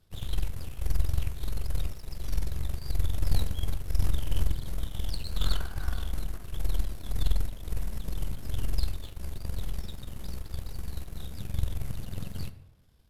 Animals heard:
Eurasian Skylark, Hawaii Amakihi